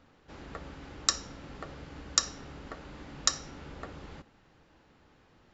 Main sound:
valve